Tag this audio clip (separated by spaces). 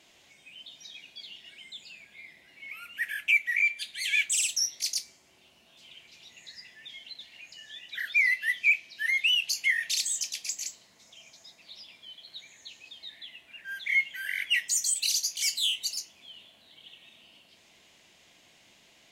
before forest morning sunrise